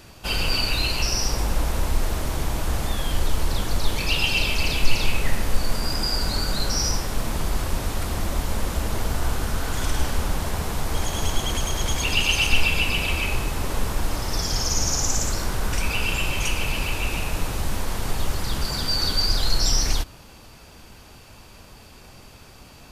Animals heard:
American Robin, Black-throated Green Warbler, Blue Jay, Downy Woodpecker, Northern Parula, Ovenbird